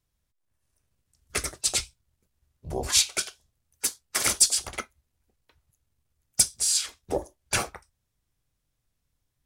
2 of 3 insectoid talking sounds I did on my phone after watching a half decent sci-fi anime with insectoids in it but didn't have a good enough talking sequence imho. •√π¶∆°¥
bug, clicking, creature, fx, gabber, insect, Insectoid, monster, mutant, sci-fi, space, weird